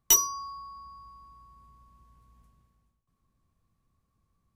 My toy piano sucks, it has no sustain and one of the keys rattles. This really pisses me off. So I hit the working keys like an xylophone for those unimpressed with my other versions.